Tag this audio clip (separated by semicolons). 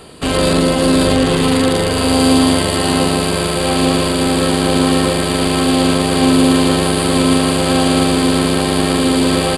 Multisample; Binaural; Synth; Texture; Ringmod